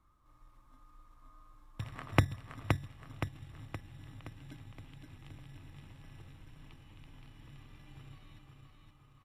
a record player playing a record.